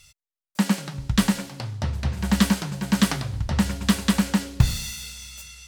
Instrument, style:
drum kit, soul